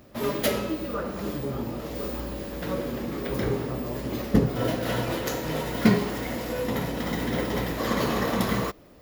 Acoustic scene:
cafe